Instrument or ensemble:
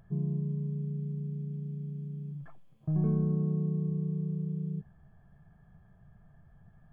electric guitar